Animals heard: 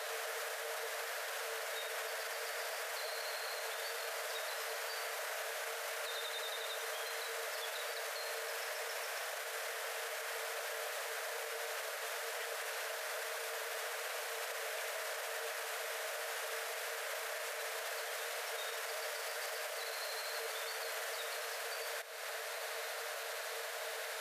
Winter Wren